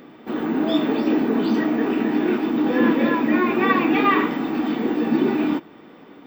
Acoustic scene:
park